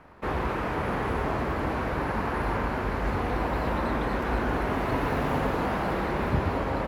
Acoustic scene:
street